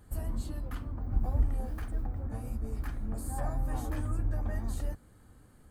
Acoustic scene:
car